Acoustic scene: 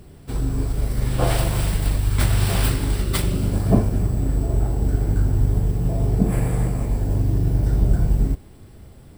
elevator